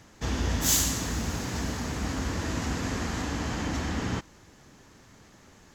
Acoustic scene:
subway station